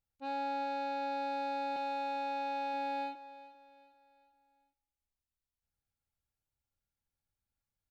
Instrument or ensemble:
accordion